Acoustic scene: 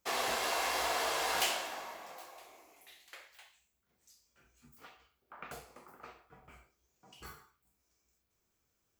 restroom